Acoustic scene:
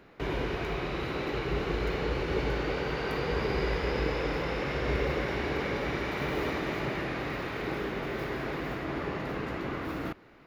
subway station